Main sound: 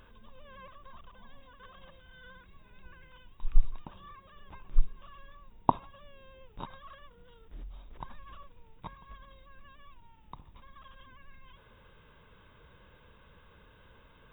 mosquito